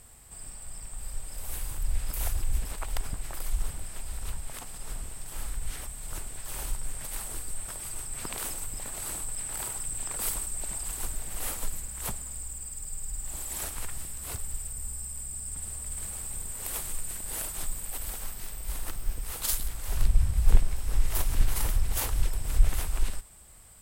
FOOTSTEPS OF VARIOUS PACES THROUGH HIGH GRASS
Footsteps of various paces through tall grass on a windy summer day.